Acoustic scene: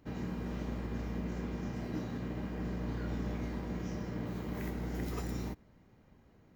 kitchen